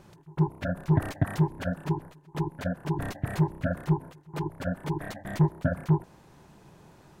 Copyc4t mello01
A simple loop @ 120 bpm created using sounds from this pack by copyc4t.
Cut out small interesting portions of copyc4t's sounds in Audacity. This time I was looking for something less rhythmic and a bit more mellodic. That would also play well with my previous rhythmic/percussion loops.
Used only one small cut from this sample
Loaded it into a Reason sample player. The output of the sample player was fed into a Maelstrom synth so that I could put it through that synth's waveshaper and one of the filters.
Then it was a matter of playing with filter, envelope and waveshaper settings until I found some sounds I liked.
A bit of delay was applied on top of a sequence of notes I played on the midi keyboard.
seamless-loop, dare-26, 120bpm